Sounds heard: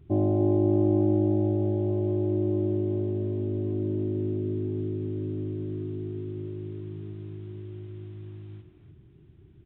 keyboard (musical), musical instrument, music